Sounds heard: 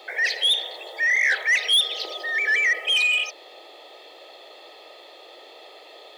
bird, wild animals, animal